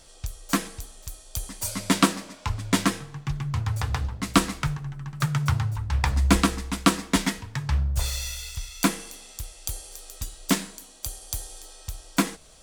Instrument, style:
drum kit, blues